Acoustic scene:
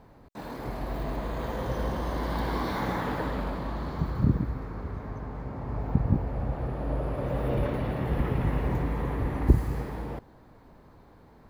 street